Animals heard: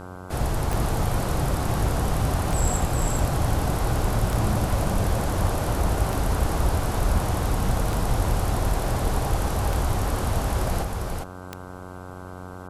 Brown Creeper